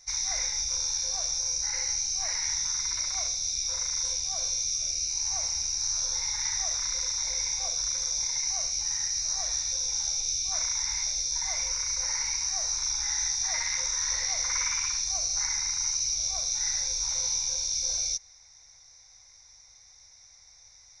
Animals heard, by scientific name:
Boana albopunctata, Boana lundii, Physalaemus cuvieri